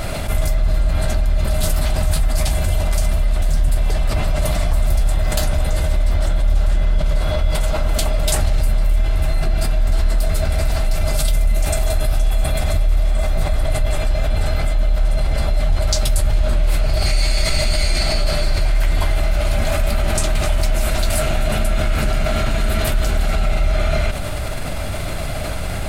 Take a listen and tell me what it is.
Bathing upright in the train toilet while it is moving. Undressing, placing clothes around on suspenders, pouring water into a flask. A body is soaped and washed. Recorded with Tascam DR-40.